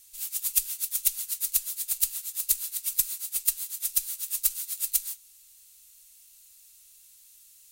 Jerusalema 124 bpm - Shaker - 4 bars
This is part of a set of drums and percussion recordings and loops.
Shaker rhythm loop.
I felt like making my own recording of the drums on the song Jerusalema by Master KG.
rhythm, loop